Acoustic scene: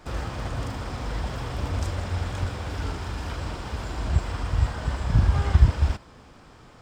residential area